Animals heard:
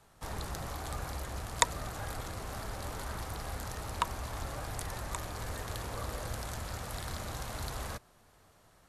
Canada Goose